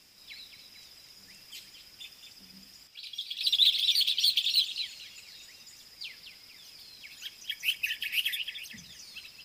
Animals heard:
Black-backed Puffback, Common Bulbul